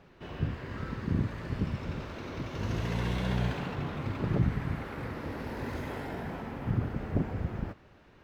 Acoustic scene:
street